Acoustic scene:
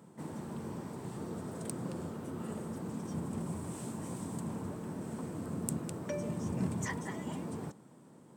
car